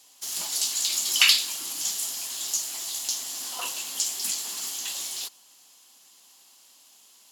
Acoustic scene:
restroom